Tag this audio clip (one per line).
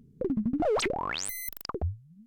bleep
nord
digital
glitch
gurgle